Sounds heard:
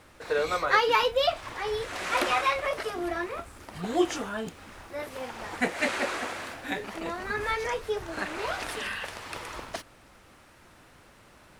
boat and water vehicle, vehicle